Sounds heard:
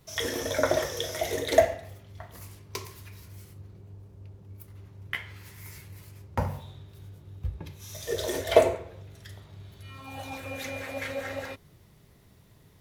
running water